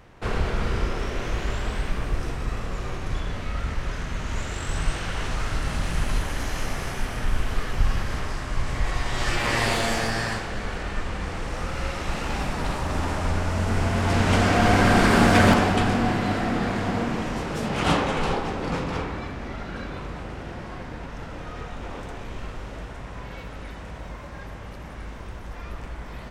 Calidoscopi19 Torre Sagrera 1
Urban Ambience Recorded at Torre Sagrera in April 2019 using a Zoom H-6 for Calidoscopi 2019.
Pleasant, Nature, Simple, Traffic, Calidoscopi19, Monotonous, Quiet, Humans, SoundMap, Sagrera